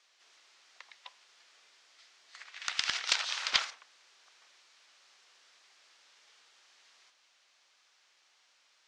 Newspaper On Table
The sound of a newspaper being placed on a table.
magazine, news, crinkle, newspaper, table, paper